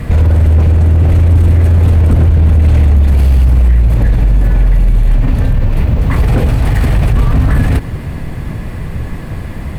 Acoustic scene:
bus